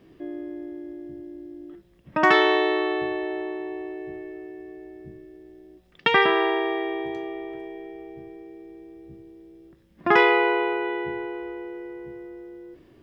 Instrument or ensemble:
electric guitar